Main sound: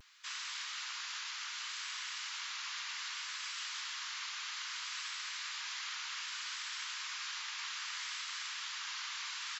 fan